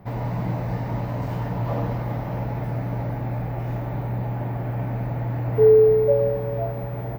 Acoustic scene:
elevator